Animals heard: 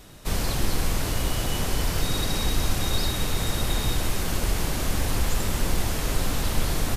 Northern Parula, Ovenbird, White-throated Sparrow